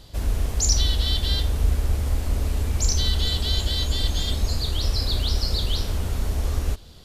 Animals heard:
Black-and-white Warbler, Black-capped Chickadee, Common Yellowthroat